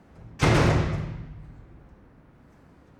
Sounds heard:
slam, door, domestic sounds and home sounds